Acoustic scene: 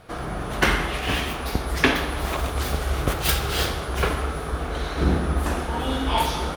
elevator